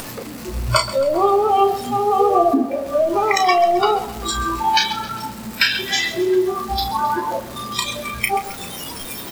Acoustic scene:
restaurant